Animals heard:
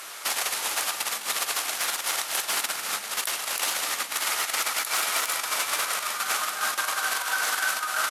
Canada Goose